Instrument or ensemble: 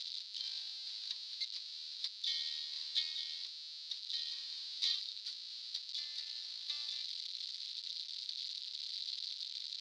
acoustic guitar